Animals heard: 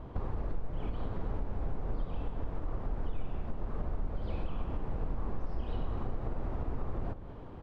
Red-eyed Vireo